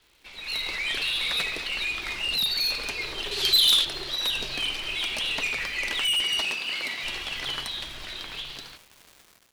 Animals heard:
Hawaii Amakihi, Iiwi, Red-billed Leiothrix